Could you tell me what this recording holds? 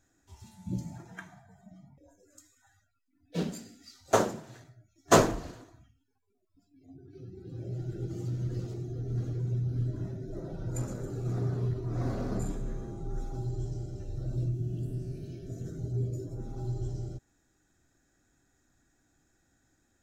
Elevator, second floor
An elevator ride to second floor (to outside) in an Istanbul Metro (Subway).